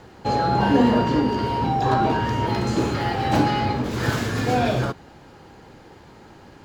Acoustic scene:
restaurant